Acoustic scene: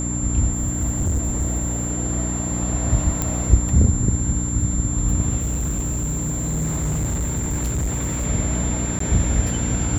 residential area